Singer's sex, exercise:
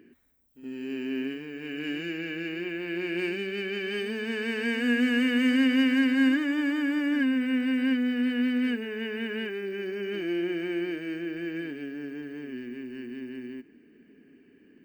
male, scales